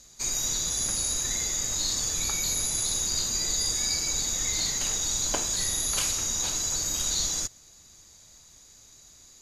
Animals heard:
Hauxwell's Thrush